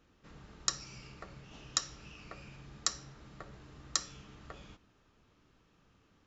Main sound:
valve